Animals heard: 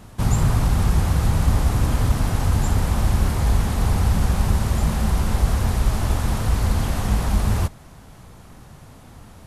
Black-capped Chickadee